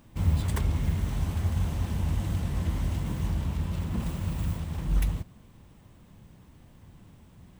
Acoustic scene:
car